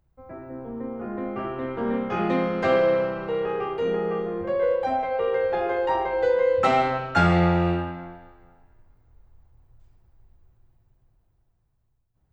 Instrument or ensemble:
solo piano